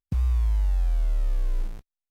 A distorted 808 bassline.